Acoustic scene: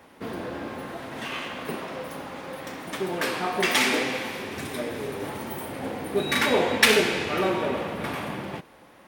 subway station